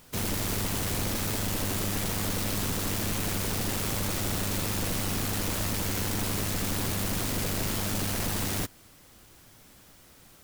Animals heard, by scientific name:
Leptophyes boscii